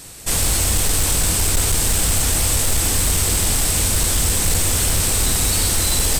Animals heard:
Winter Wren